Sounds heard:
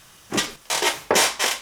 squeak